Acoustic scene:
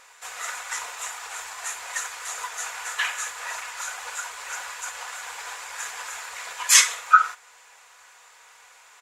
restroom